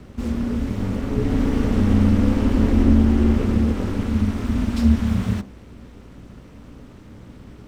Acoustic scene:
bus